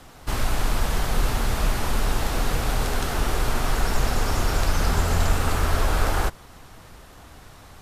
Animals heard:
Blackburnian Warbler